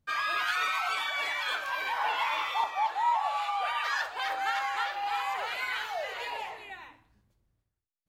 A group of women screaming wildly. One of several similar recordings I made for a show in Dallas. Recorded with an ECM-99 to a SonyMD.
crowd, field-recording, human, women